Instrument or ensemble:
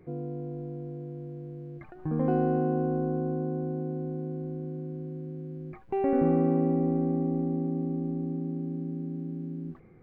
electric guitar